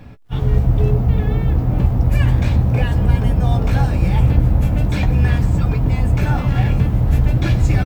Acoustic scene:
car